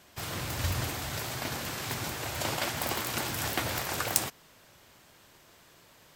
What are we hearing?
Thunderstorm with Heavy Rain
A raw recording of thunderstorm that my father recorded, Istanbul, Turkey.
Heavy thunderstorm interrupting sleep at 3 am (but it didn't wake me up)
thunderstorm, shower, atmosphere, thunder-storm, weather, ambient, ambience, rain, drip, raining, nature, ambiance, rolling-thunder, storm, rumble, field-recording, lightning, water, thunder